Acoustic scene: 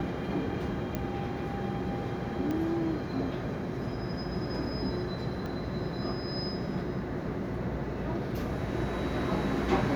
subway